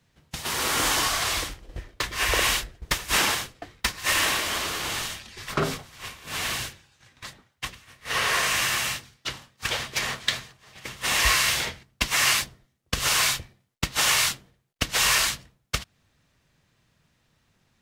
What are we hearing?
Sweeping concrete floor with wide broom. Mono recording from shotgun mic and solid state recorder.
wiper, surface, sweep, broom, besom